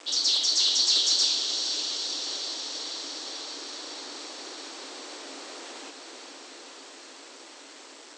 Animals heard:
Ovenbird, Ruffed Grouse